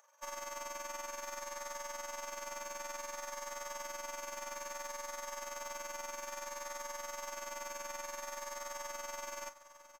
laser sustained
A simple filtered sawtooth wave that sounds like a laser beam! Updated version of "laser_sustained" to remove DC offset and normalize.
laser, noise, sawtooth, synthesized